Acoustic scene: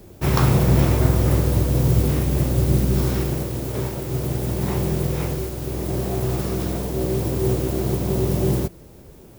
elevator